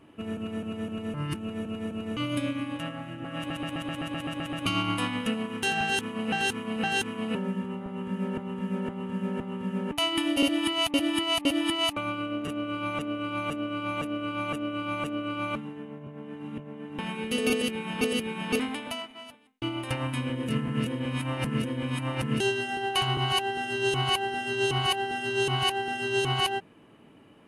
Beautiful Bach Song on Guitar Played Backwards and Various Glitching, made entirely in Ableton 9. I've been recreating some classics using various instruments and warping them as well.